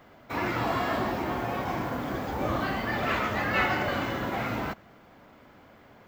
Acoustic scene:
park